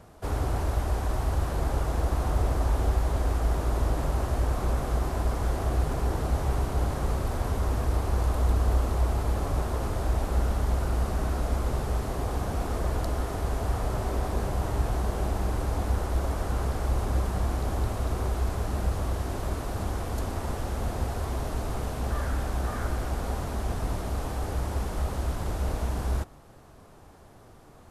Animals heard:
American Crow